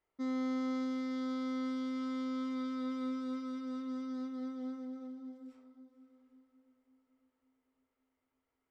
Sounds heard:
wind instrument and woodwind instrument, musical instrument, music